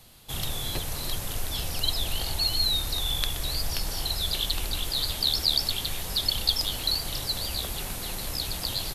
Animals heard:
Eurasian Skylark